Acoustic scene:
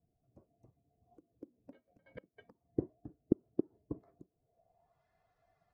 kitchen